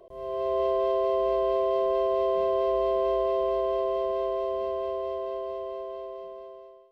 bumbling around with the KC2
electric, kaossilator2, sound